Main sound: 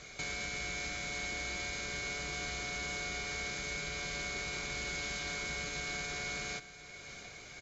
pump